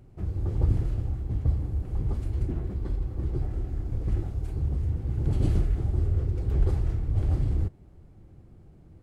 Ride in the passenger wagon at night. The train passes a waypoint arrow. Snoring passengers.
Recorded 30-03-2013.
XY-stereo.
Tascam DR-40, deadcat